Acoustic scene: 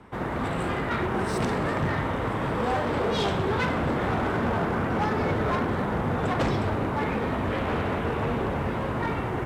residential area